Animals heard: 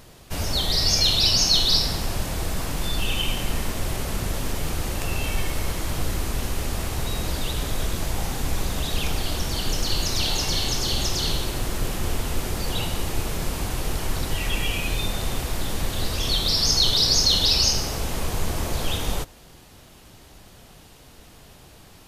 Common Yellowthroat, Ovenbird, Red-eyed Vireo, Wood Thrush